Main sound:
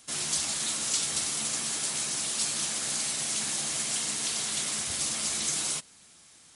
drip